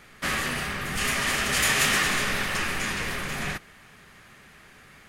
paisaje-sonoro-uem-libro-paula
Sonido de muchos metales, simulando como que se caen, podría utilizarse para una fabrica o alguna escena de estrés en la que se cae todo lo que esta a tu alrededor
uem, Metales, Sonido